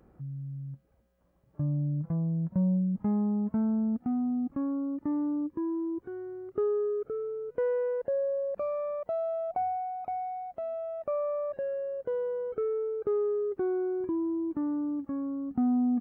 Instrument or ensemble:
electric guitar